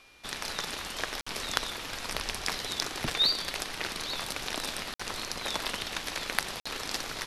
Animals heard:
Iiwi